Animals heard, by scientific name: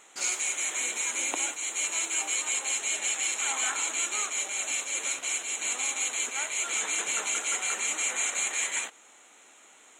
Cicada orni